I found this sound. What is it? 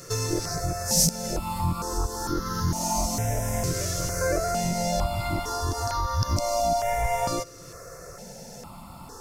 Short music track made with a Teenage Engineering OP-1 on December 2017.
Quick improvisation that was bounced to audio by playing the recorded material backwards.